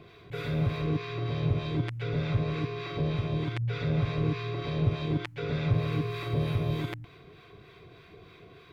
A repeating loop with a nice click in it. Originally some music I made that didn't make it so to speak. Loops seamlessly.